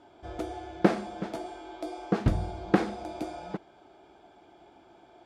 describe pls
trip hop-11
trip hop acoustic drum loop
loops, drum, acoustic